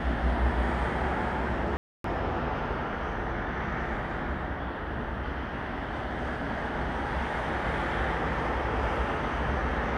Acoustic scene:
street